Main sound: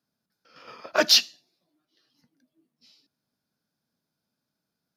sneeze